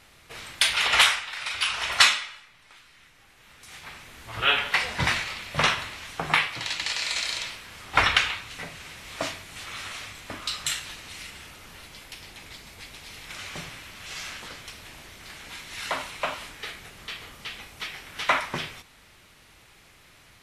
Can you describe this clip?
power industry worker 031110
03.11.2010: about 9.30. my flat in the tenement on Gorna Wilda street in Poznan. the sound event: the power industry worker is reading the meter. sound of opening the doors, saying good morning and good bye, printing the electricity bill.
voice, opening-the-door, poznan, people, field-recording, reading, printing, flat, poland, clicks, power-industry-worker